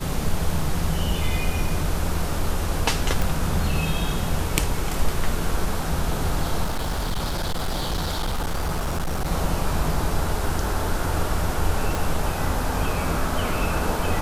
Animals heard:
American Robin, Ovenbird, Wood Thrush